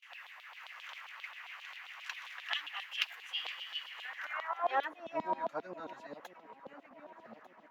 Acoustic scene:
car